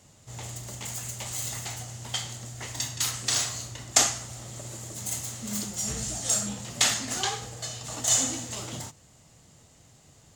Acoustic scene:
restaurant